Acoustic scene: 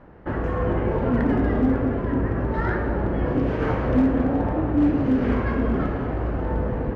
crowded indoor